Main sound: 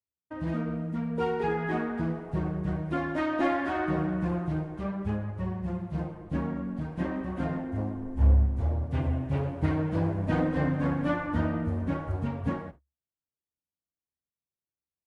piano